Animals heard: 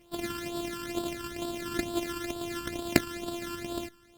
Apapane